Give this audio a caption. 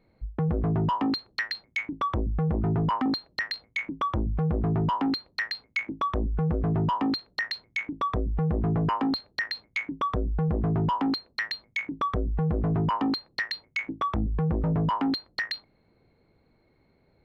Some recordings using my modular synth (with Mungo W0 in the core)
Analog, Mongo, W0